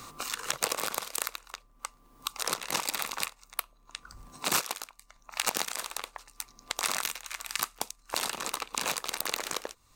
Crisps Pickup
Just me picking up a packet of crisps
items, food, equip